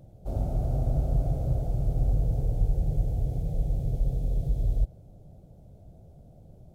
Rumble - (Drone 2)
An odd rumbling drone to add some eerie vibes to you're project. Enjoy
This sound or sounds was created through the help of VST's, time shifting, parametric EQ, cutting, sampling, layering and many other methods of sound manipulation.
Any amount donated is greatly appreciated and words can't show how much I appreciate you. Thank you for reading.
๐Ÿ…ต๐Ÿ† ๐Ÿ…ด๐Ÿ…ด๐Ÿ†‚๐Ÿ…พ๐Ÿ†„๐Ÿ…ฝ๐Ÿ…ณ.๐Ÿ…พ๐Ÿ† ๐Ÿ…ถ
thrill, Thriller, zombie, paranormal, scared, Suspense, Horror, zombies, Ghost, Scary, Drone